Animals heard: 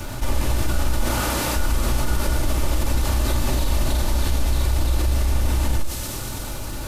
American Crow, Ovenbird